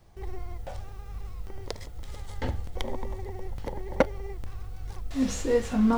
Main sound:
mosquito